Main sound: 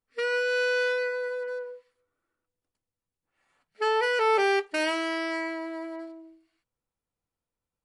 saxophone